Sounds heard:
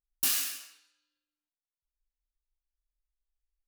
hi-hat, cymbal, percussion, musical instrument, music